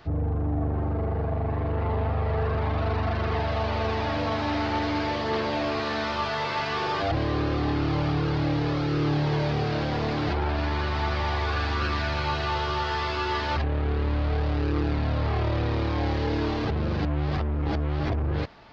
reverse nothing
Another reversed noise from the nothing that is space.
phasing, flanged, shift, phase, ambient, pulsating, grainy, space, noise, nothing, reverse, harsh, stretched